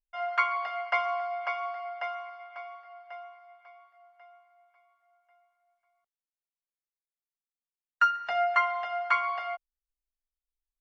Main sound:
piano